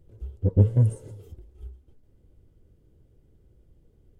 The putipù is a percussion instrument used in Neapolitan folk music and, generally speaking in the folk music of much of southern Italy. (An alternative name is "caccavella".) The name putipù is onomatopoeia for the "burping" sound the instrument makes when played. The instrument consists of a membrane stretched across a resonating chamber, like a drum. Instead of the membrane being stuck, however, a handle is used to compress air rhythmically within the chamber. The air then spurts audibly out of the not-quite-hermetic seal that fastens the membrane to the clay or metal body of the instrument.